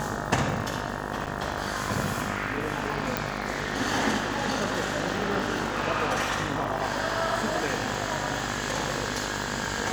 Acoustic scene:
cafe